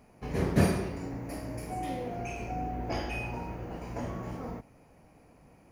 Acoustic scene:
cafe